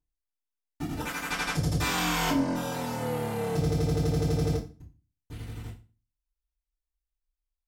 Bend a drumsample of mine!
This is one of my glitch sounds! please tell me what you'll use it for :D
android, art, artificial, bit, command, computer, console, cyborg, databending, droid, drum, error, experiment, failure, game, Glitch, machine, rgb, robot, robotic, space, spaceship, system, virus